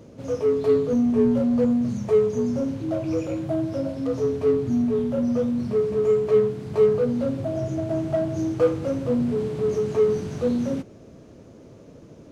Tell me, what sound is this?
Angklung (xylophone) - Bali
Angklung (traditional Balinese bamboo xylophone) recorded in the Neka garden, Bali, Indonesia
Sundanese, percussion, gamelan, Indonesia, traditional, Asia, angklung, keris, bamboo, Neka, Bali, music, xylophone, field-recording